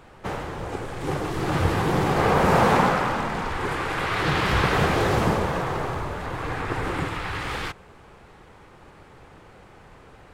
ocean waves at the shore - take 01
waves, surf, ocean